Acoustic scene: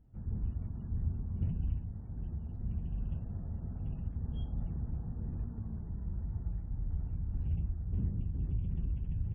bus